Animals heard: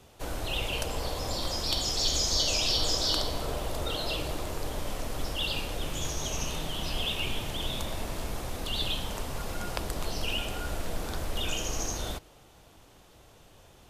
Black-capped Chickadee, Blue Jay, Ovenbird, Red-eyed Vireo, Rose-breasted Grosbeak